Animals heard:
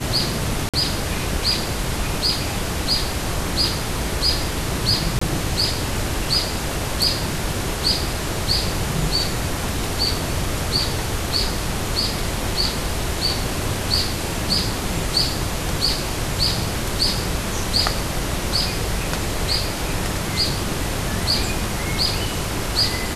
unidentified bird